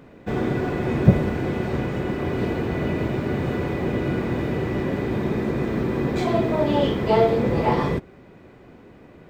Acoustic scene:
subway